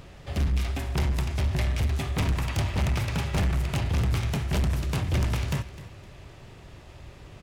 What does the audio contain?
This is a multi-ethnic percussion loop designed to be cut-and-pasted in order to provide a variable drum backing track. The loop uses percussion instruments from a variety of cultures. A Native American shaman drum marks the beat, and serves as a cue for cutting the loop into sections. Each section is unique, providing different patterns of beats. Enjoy!